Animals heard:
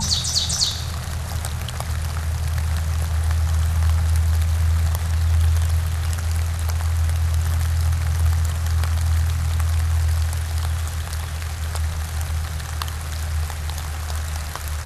Ovenbird